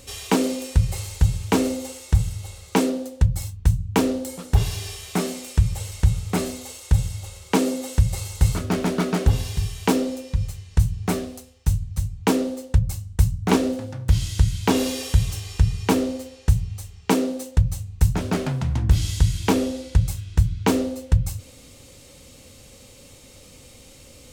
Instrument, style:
drum kit, rock